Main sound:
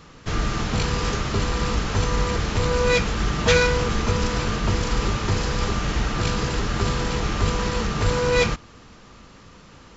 slide rail